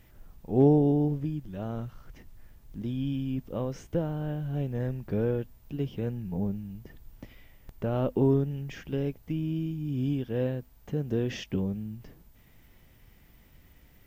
Stille Nacht - I try to sing
My try to "sing" for the user zostar. It's the german version of Silent Night.
I don't think I'm a good singer but I wanted to help her so much!
But if you send me your project where you use this or parts of it I will be very glad!
Made with my voice and recorded with a cheap microphone in Audacity.
christmas, german, heilige, nacht, night, silent, song, stille